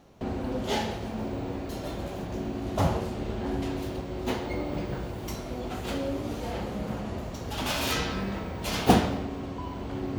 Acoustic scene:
cafe